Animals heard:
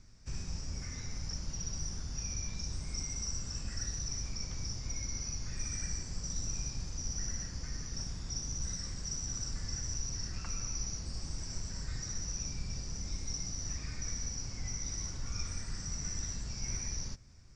Hauxwell's Thrush